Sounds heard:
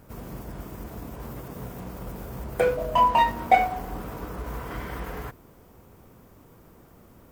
phone ringing